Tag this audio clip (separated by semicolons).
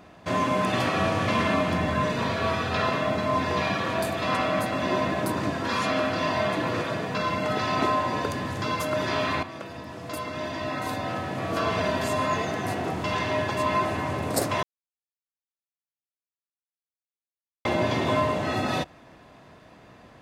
church-bells; ambiance; city; field-recording; south-spain